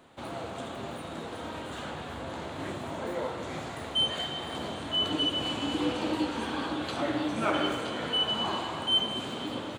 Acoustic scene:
subway station